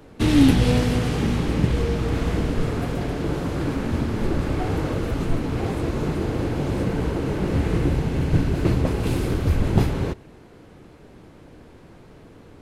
A recording of a noise of a polish train running, slowing down with the specific metalic sqeaky sound, stopping, accelarating and then running slowly. At the end of the clip there is a motorcycle passing by no the road parallel to the train tracks.